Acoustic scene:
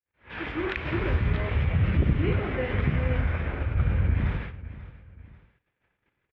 residential area